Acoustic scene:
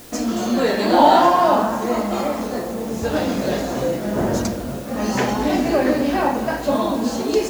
crowded indoor